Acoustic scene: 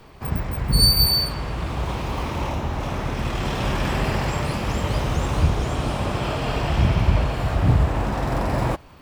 street